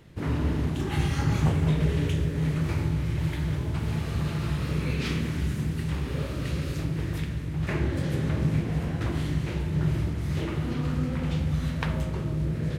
AMBPubl people walking up and down an echoey spiral staircase TK SASSMKH8020
Quite a few people walking up the 164 spiral steps of the Astoria Column as I walk down. It is quite narrow, crowded, and dizzying.
Microphones: Sennheiser MKH 8020 in SASS
Recorder: Zaxcom Maxx
ambience, crowd, echo, field-recording, people, reverb, spooky, talking, voices